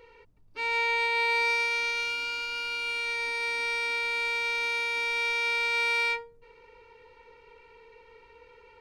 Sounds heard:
bowed string instrument, musical instrument, music